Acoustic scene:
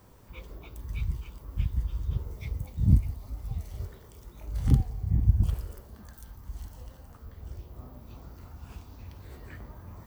park